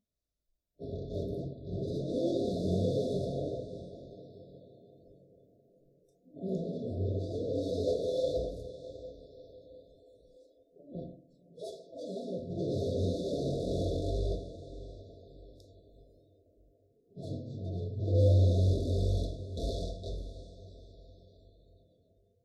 bathtub squeaks
A selection of noises made by rubbing a wet enamel bathtub.
Recorded using a cheap mono back-electret mic and an old Sony Minidisc recorder.
Recorded hastily but I hope of use to someone.
bath, rub, squeak, bathtub